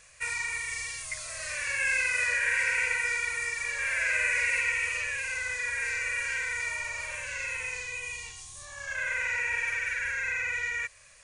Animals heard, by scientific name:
Phyllomedusa sauvagii, Physalaemus albonotatus, Pithecopus azureus